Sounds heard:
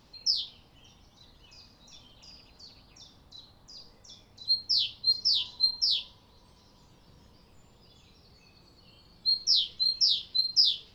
bird vocalization and bird call and bird song, bird, wild animals, animal